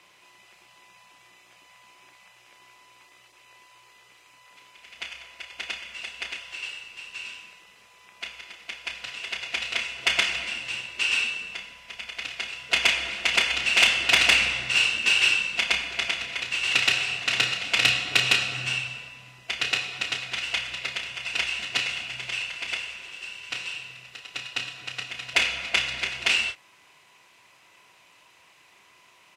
percosis Mixdown
percussion on various drums from around the world
groovy, improvised, percs, percussion, percussive